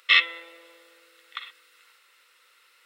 44kElectricKalimba - N1harmonic
Tones from a small electric kalimba (thumb-piano) played with healthy distortion through a miniature amplifier.